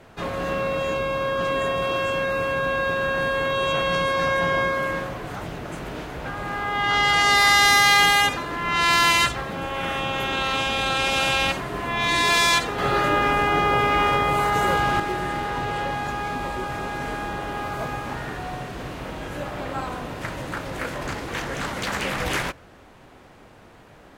a symbolic recording taken on 11.11.2018 at 12.00 PM at Old Market Square in Poznan, Poland to immortalize the celebration of 100 years of Polish Independence
national, crowd, poland, music, voices, street